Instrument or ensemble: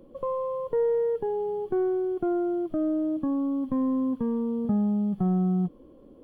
electric guitar